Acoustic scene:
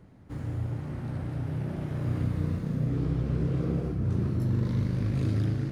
street